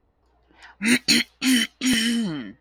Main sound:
throat clearing